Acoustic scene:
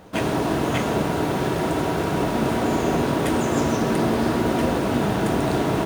park